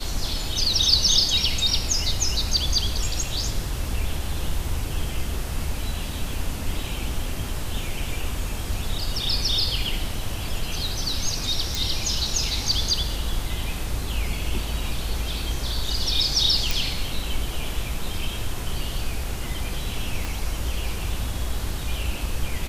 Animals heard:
Indigo Bunting, Mourning Warbler, Ovenbird, Red-eyed Vireo